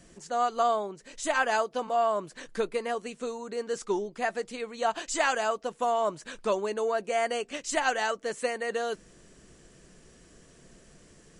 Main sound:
singing